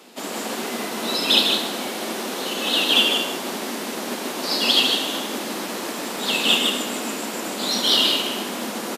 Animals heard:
Black-and-white Warbler, Black-throated Green Warbler, Red-eyed Vireo